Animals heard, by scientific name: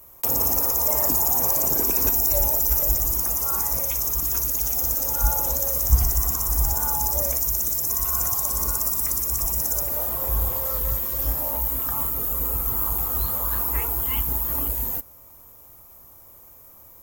Omocestus viridulus